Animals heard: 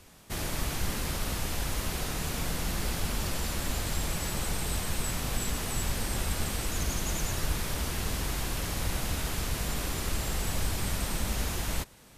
Golden-crowned Kinglet